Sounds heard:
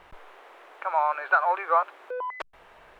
male speech and man speaking, speech, human voice